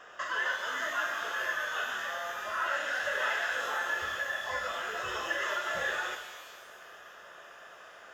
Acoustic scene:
crowded indoor